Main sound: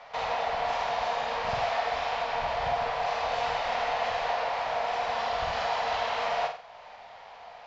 fan